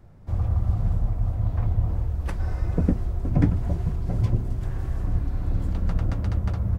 Tourist Bus Internal 01
Tourist, Interna